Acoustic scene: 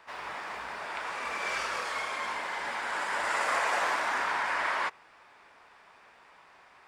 street